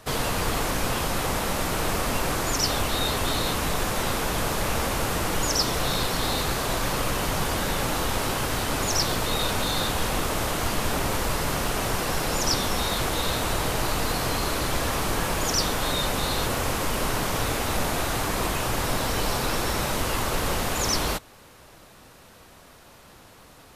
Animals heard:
Mountain Chickadee, Yellow-rumped Warbler